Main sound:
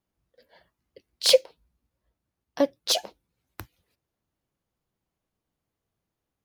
sneeze